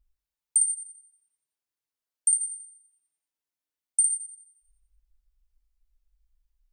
FX - Beep bomb countdown 3
Made with Synth-VST FM8, a simple beep sound for different purposes, like a bomb or any beeping things :)
Comments and ratings welcome :)
beeping, biep, bomb, countdown, FX